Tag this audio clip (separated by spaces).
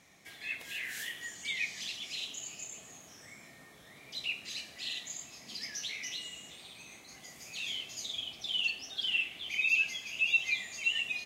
before forest morning sunrise